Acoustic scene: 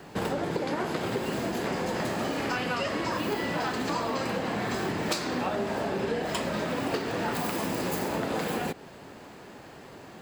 crowded indoor